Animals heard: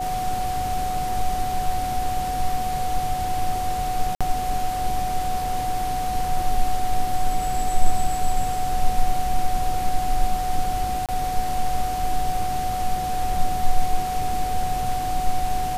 Blackpoll Warbler